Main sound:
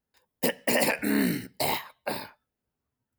throat clearing